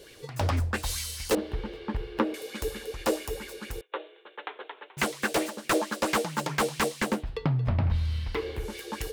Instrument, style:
drum kit, rock